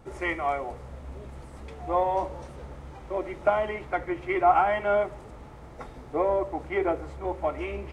10-06-06 Duesseldorf Tonhallenufer Fischmarkt Marktschreier
A pitchman trying to sell meat to visitors at a local fish market in Düsseldorf, Germany.
Recording Equipment: Fame HR-2
market, urban, voice, field-recording, city